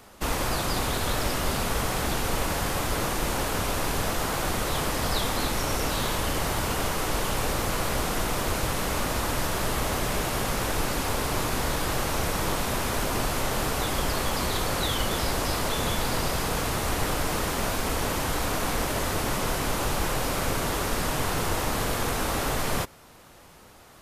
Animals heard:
Fox Sparrow